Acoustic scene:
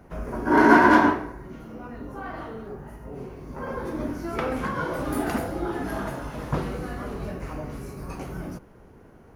restaurant